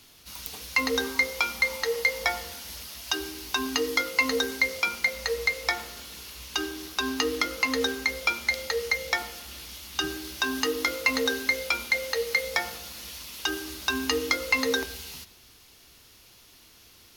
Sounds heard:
phone ringing, running water